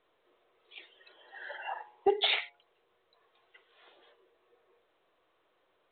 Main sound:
sneeze